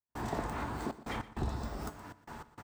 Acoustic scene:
residential area